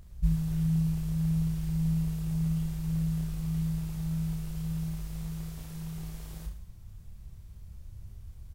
Strike massive thick saw blade (100 - 120 cm)